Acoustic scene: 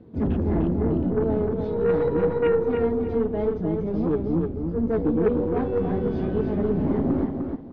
bus